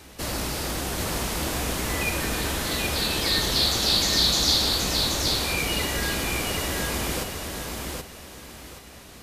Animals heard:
Ovenbird, Wood Thrush